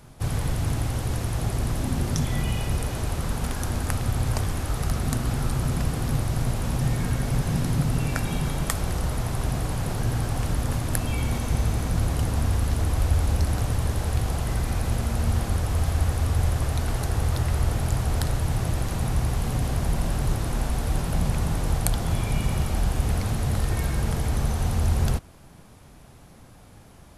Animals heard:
Wood Thrush